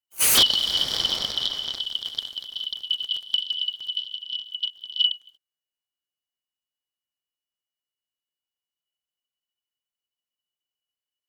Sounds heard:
explosion